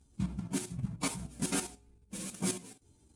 second line drum beat with floor tom
A short drum beat of second line style, with snare and floor tom. Ludwig Supraphonic.
beat, drum, tom, floor, second, line, 2nd